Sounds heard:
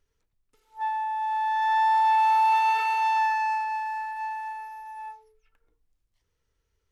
wind instrument and woodwind instrument, musical instrument, music